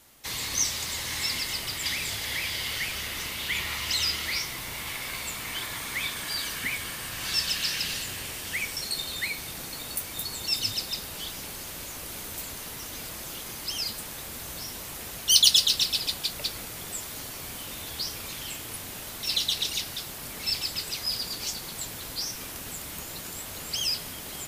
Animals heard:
Speckled Mousebird